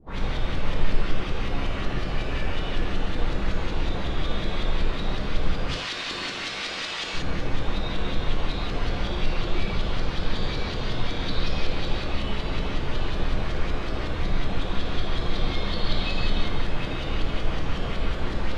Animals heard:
Black-capped Chickadee, Hermit Thrush, Ovenbird, Winter Wren